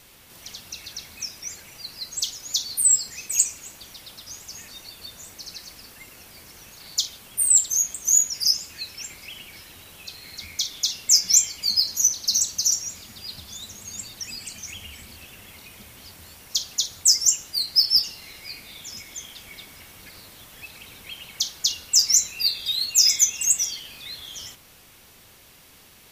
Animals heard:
Amethyst Sunbird